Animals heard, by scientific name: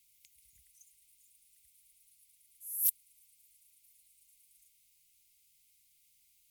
Poecilimon affinis